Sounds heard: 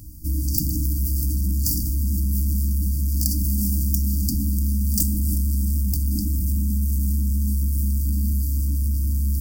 window open close